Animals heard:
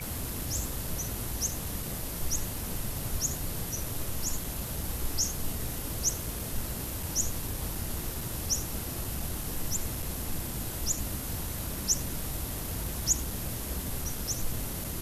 White-crowned Sparrow